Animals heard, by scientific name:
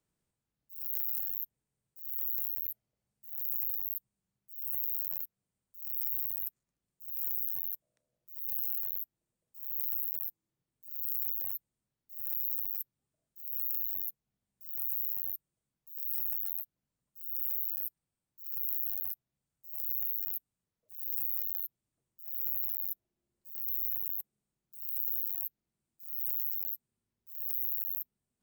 Uromenus elegans